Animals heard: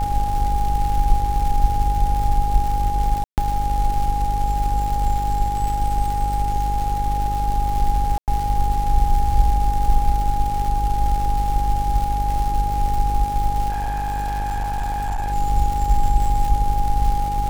Golden-crowned Kinglet